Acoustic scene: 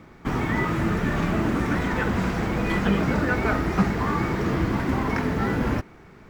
street